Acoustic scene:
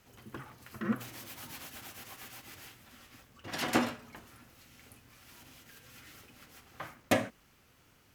kitchen